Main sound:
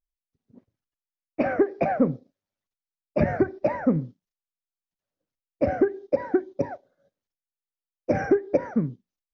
cough